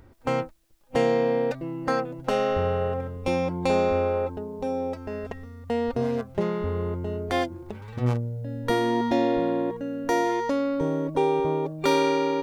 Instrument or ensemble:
acoustic guitar